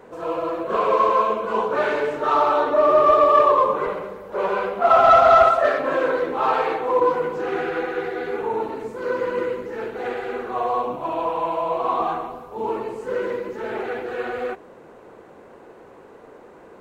National anthem of my country, Romania. Sung by mixed choir, I guess.
for more info.